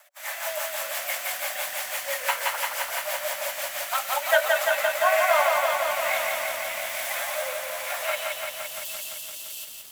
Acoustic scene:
restaurant